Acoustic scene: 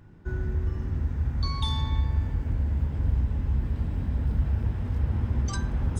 car